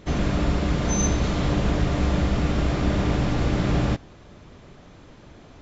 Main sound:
fan